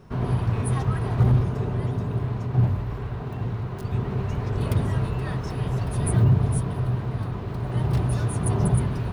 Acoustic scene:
car